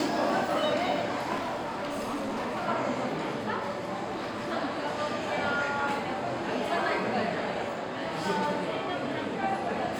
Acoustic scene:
restaurant